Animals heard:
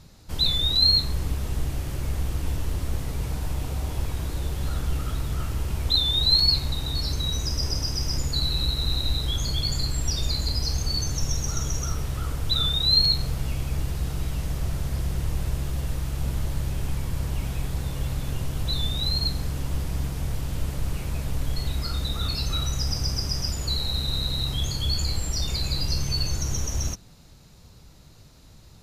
American Crow, American Robin, Eastern Wood pewee, Veery, Winter Wren